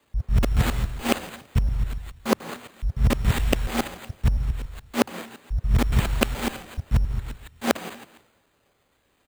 Funk Shuffle E
Funk Shuffle 90BPM
beat, drum, funk, shuffle, swing